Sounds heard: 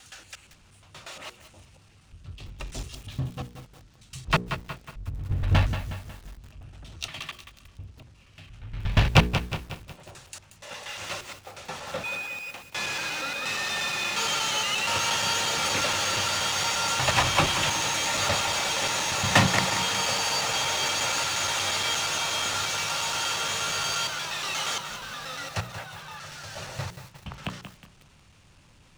vacuum cleaner, wardrobe drawer open close